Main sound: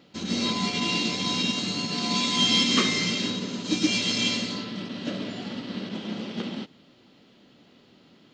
power saw